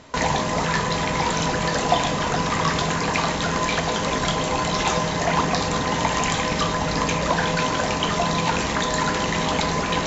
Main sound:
pump